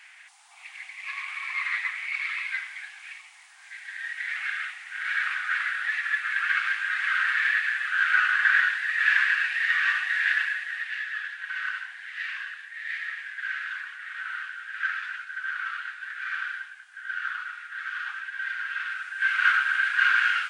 240731 the-semen-incident creepy-breathing Cleaned
I took the_semen_incident's file "creepy_breathing" and removed a bunch of noise from it.
breathing, ghostly, evp, creepy, ghost, whistling, lo-fi, wind, spooky